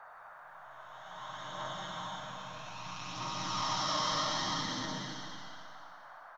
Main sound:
cough